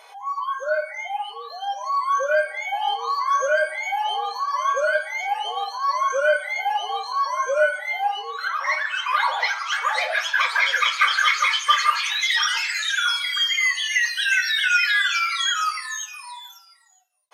Song Thrush processed
A little snip of Reinsamba's great Song Thrush recording - repitched, noise-filtered, convolution verb added, some delay...enjoy.
birdsong, processed, remix, thrush